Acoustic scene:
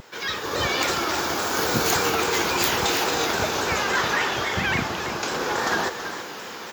residential area